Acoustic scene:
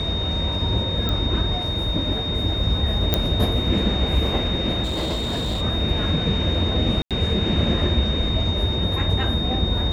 subway